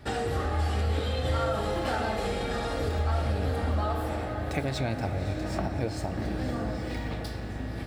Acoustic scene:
cafe